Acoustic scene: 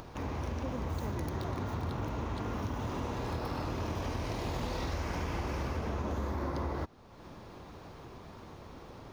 street